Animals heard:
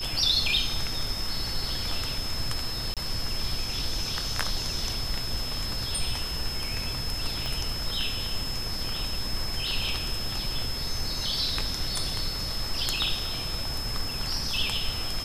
Black-throated Blue Warbler, Indigo Bunting, Ovenbird, Red-eyed Vireo